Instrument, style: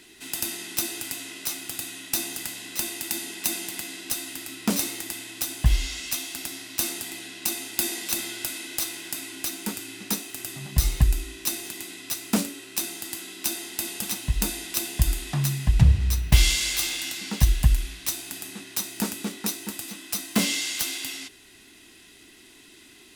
drum kit, jazz